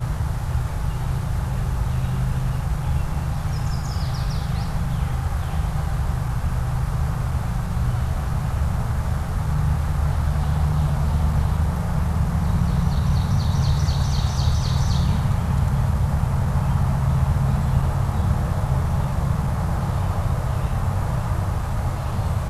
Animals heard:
Ovenbird, Yellow Warbler